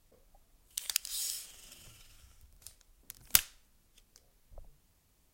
Scotch tape
Measuring out a piece of tape and tearing it off the roll
rip, scotch, tape